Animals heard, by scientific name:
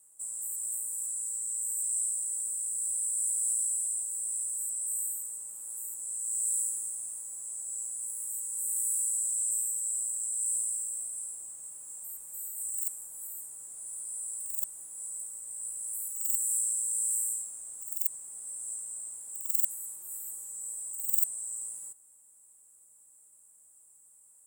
Euchorthippus elegantulus